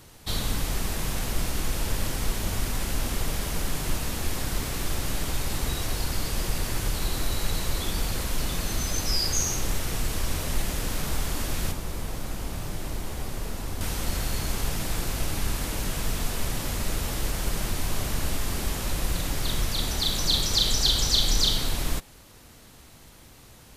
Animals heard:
Black-throated Green Warbler, Ovenbird, Winter Wren